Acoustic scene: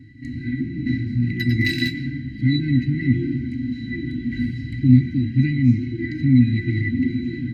restaurant